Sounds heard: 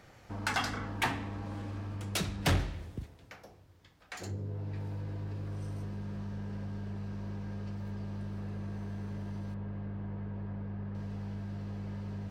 microwave